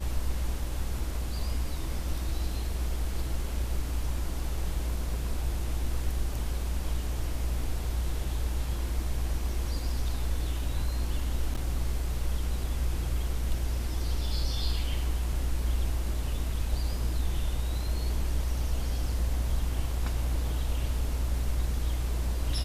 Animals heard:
Chestnut-sided Warbler, Eastern Wood pewee, Mourning Warbler, Red-eyed Vireo